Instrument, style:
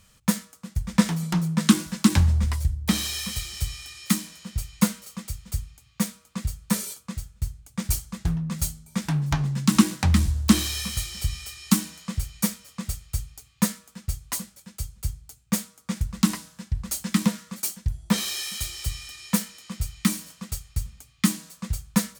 drum kit, middleeastern